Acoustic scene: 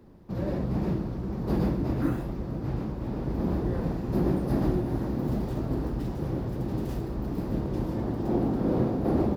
subway